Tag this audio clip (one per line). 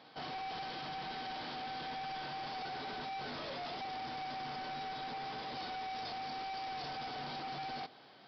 equipment
field-recording
machine
plumber